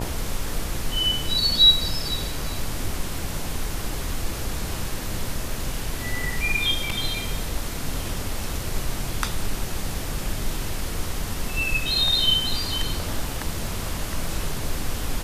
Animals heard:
Hermit Thrush